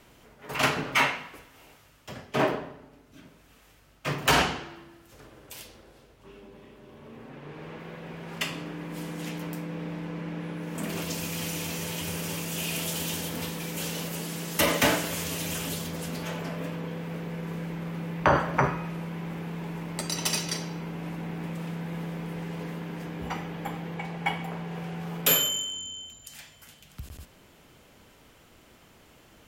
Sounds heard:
cutlery dishes, microwave, running water